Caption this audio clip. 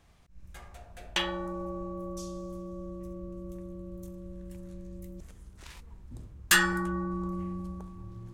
The sound of hitting a large, hollow metal column and allowing it to vibrate at the Box Shop art studio in San Francisco.